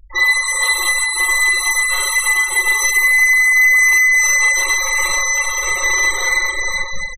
violin arco non vib B5
violin arco non vibrato
arco, non, vibrato, violin